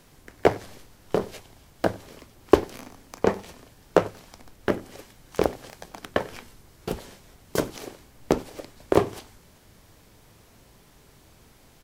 lino 14a lightshoes walk
Walking on linoleum: light shoes. Recorded with a ZOOM H2 in a basement of a house, normalized with Audacity.
walking, steps, walk, step, footsteps, footstep